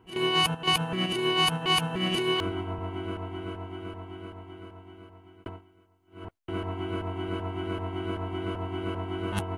Beautiful Bach Song on Guitar Played Backwards and Various Glitching, made entirely in Ableton 9. I've been recreating some classics using various instruments and warping them as well.